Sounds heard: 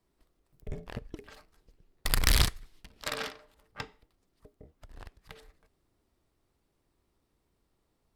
domestic sounds and home sounds